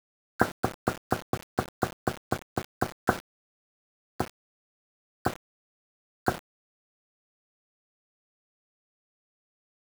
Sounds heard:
knock, door, wood, domestic sounds and home sounds